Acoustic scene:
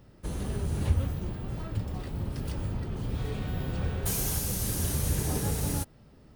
bus